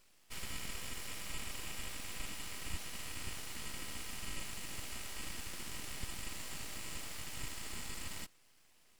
Street light noise
Street light with sodium-vapor lamp produces noise with freuqency of 50 Hz.